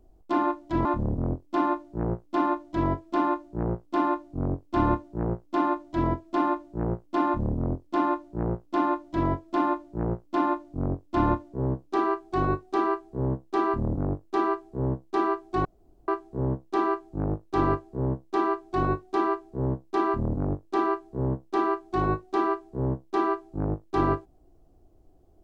Short music for a funny or stupid scene. This sound is Loopable! Great for fail video or dumb stuff.